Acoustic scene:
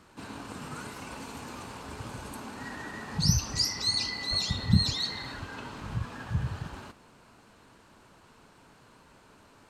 residential area